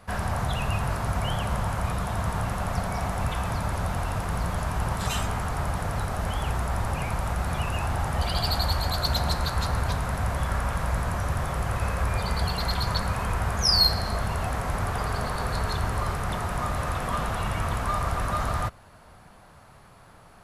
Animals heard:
American Robin, Common Grackle, Red-winged Blackbird